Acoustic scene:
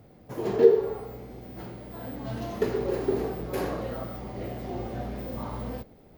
cafe